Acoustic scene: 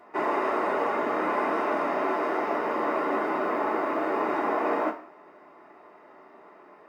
street